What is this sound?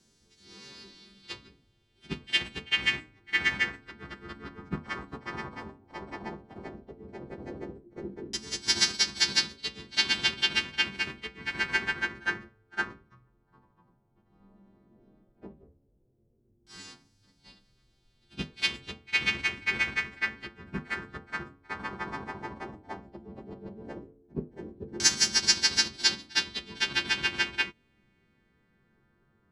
Kirjoituskone, vanha, mekaaninen / An old manual typewriter, typing, typewriter carriage return by hand
Vanha kirjoituskone, kirjoitusta lähellä. Rivin vaihto käsin kahvasta vetämällä.
Paikka/Place: Suomi / Finland / Helsinki
Aika/Date: 26.06.1972
Field-Recording, Typewriter, Konekirjoitus, Type, Mekaaninen, Yleisradio, Finnish-Broadcasting-Company, Suomi, Kirjoituskone, Soundfx, Manuaalinen, Mechanical, Finland, Tehosteet, Manual, Yle, Handle, Typewriting, Typing, Kahva